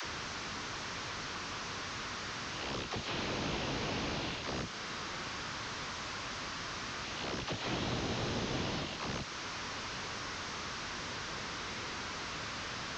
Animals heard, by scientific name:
Arcyptera fusca